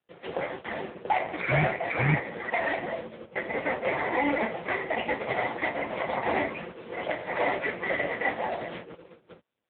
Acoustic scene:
kitchen